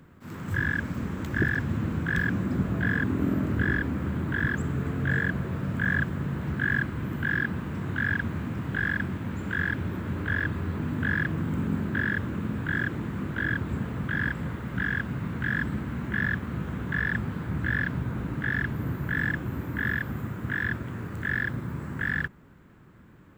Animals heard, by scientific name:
Neocurtilla hexadactyla